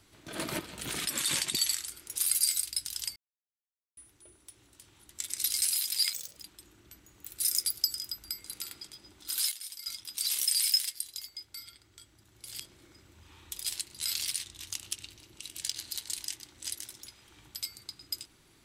Jiggling Jewelery
Used a Sony Cybershot camera to record myself jingling jewelery.
Hope it's useful!
chain, jangle, jingle, jingling, keychain, keys, tinkle